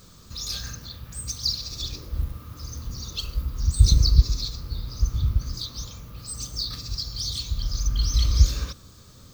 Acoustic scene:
park